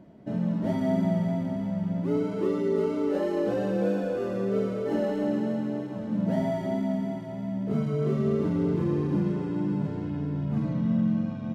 Same Sequence Different Nord Lead settings